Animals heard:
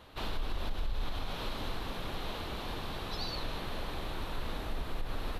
Hawaii Amakihi